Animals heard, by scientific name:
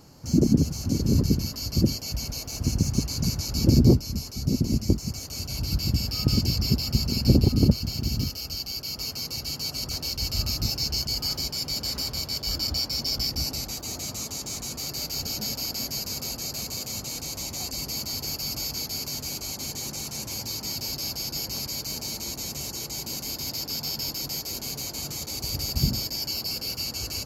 Cicada orni